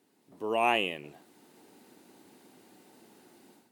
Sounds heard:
speech, human voice